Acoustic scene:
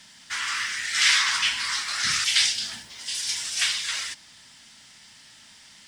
restroom